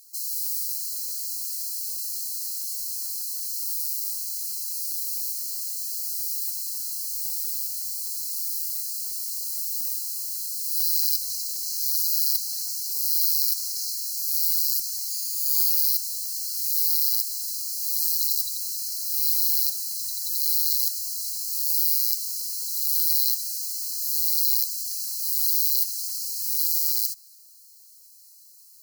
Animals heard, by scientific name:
Uromenus elegans